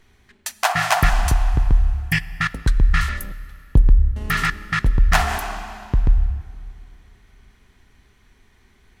TechOddLoop3 LC 110bpm
Odd Techno Loop
loop, odd, techno